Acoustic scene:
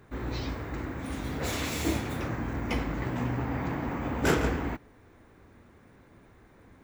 residential area